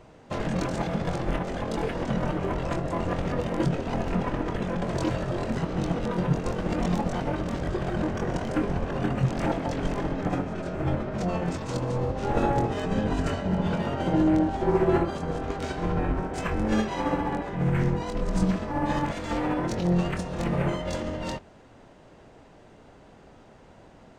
AlienTalk Akaized 150%
150, akaized, alien, crazy, factor, fat, granular, mars, neptune, noise, outter, random, space, synthesis, talk, time, white